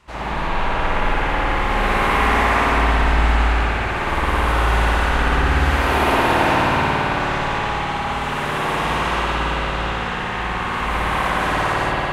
Street noise cars and a tram
A field recording in Leipzig/Germany.
Some cars drive on a wet street and a tram drives from left to the right.
Street-noise, cars, field-recording, tram